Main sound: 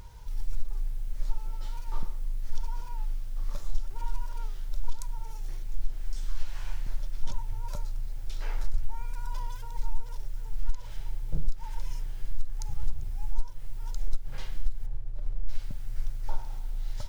mosquito